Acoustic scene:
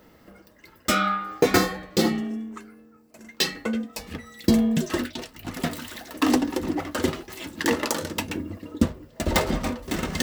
kitchen